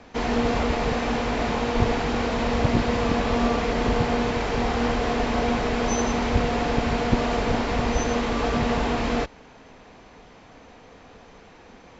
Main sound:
fan